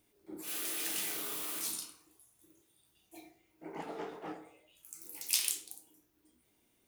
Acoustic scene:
restroom